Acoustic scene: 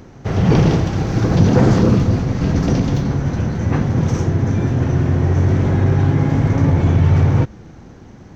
bus